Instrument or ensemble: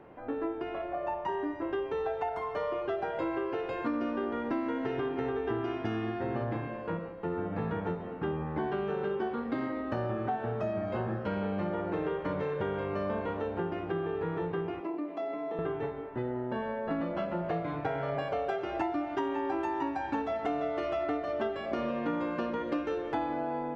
solo piano